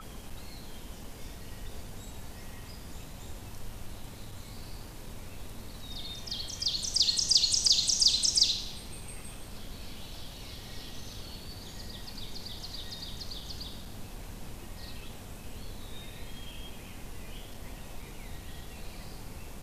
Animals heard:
Black-capped Chickadee, Black-throated Blue Warbler, Black-throated Green Warbler, Blackpoll Warbler, Blue Jay, Eastern Wood pewee, Ovenbird, Red Squirrel, Rose-breasted Grosbeak